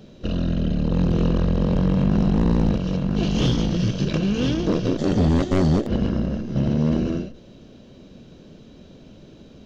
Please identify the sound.
long painful fart
Just a long, reverberating and multi-faceted fart sound made with my ample arm, sock over the microphone, in a small sound booth. No extra noises. Editted a few together from different tracks to create the 'overlapping' effects of the smaller ones, added a few effects, and was used in a 'toon of mine (kind of 'butthole of the world' volcano going off, suffice to say). Not as wet sounding as I thought it was going to be, though. Can be cropped, etc.
fart, long, deep, painful